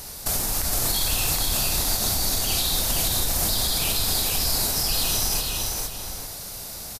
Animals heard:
Black-throated Blue Warbler, Ovenbird, Red-eyed Vireo